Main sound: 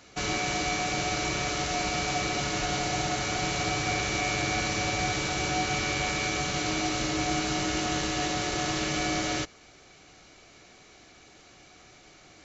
pump